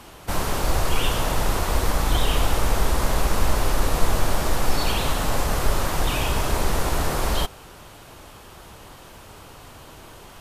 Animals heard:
Red-eyed Vireo